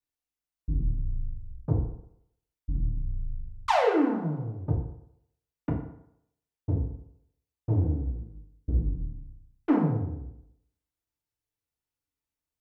MOOG 32 ANALOG KICK SAMPLE CHAIN x 16
octatrack analog sample chain drum percussion drums